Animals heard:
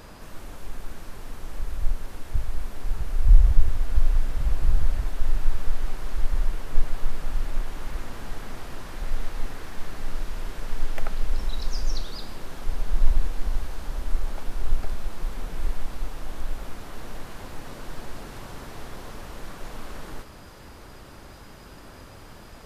Canada Warbler